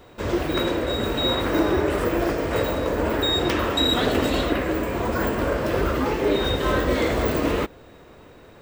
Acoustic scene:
subway station